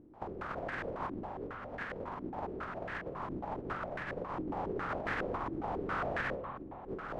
08 Worms Cathedral main transcept
These recordings were made during a location-scouting trip I took some time ago to southern Germany, where we had a look at some cathedrals to shoot a documentary.
I took the time to record a few atmos with my handy H2...
This is an atmo of the Worms Cathedral's main transcept.